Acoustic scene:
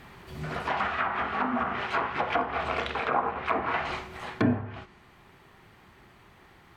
restroom